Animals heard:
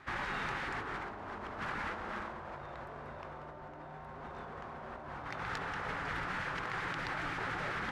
Blue Jay